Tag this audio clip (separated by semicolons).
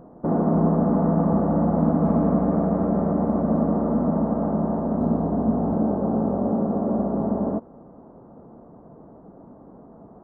gong; meditation